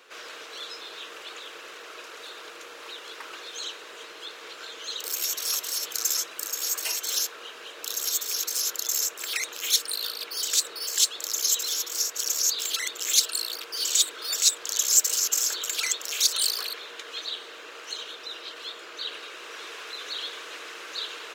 ag05aug2012 bpd1k
Annas-Hummingbird, avian-acoustics